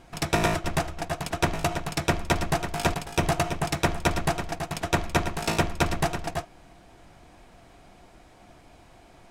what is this
StaplerAmen160bpm lol(by yewbic).REMIX 01
REMIX : StaplerAmen160bpm_lol by yewbic with VST SLICEX + reverb FL studio
beat, loop